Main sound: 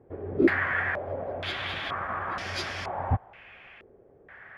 sniff